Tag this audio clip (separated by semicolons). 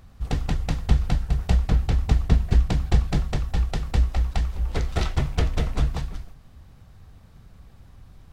foley; table; trembling